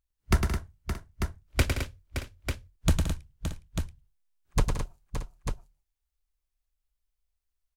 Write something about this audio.
5 Bat Hits
5 foley hits, wooden bat-on-zombie
bat, dead-season, foley, hit, meat, percussion